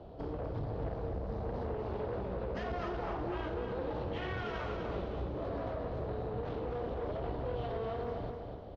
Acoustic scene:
crowded indoor